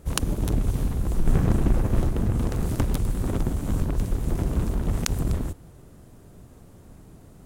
A small gasoline fire recorded with a stereo microphone.
burning, flame, fire